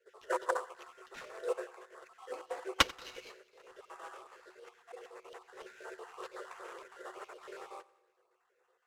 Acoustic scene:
restaurant